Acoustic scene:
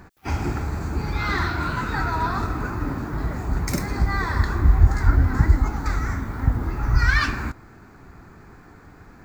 park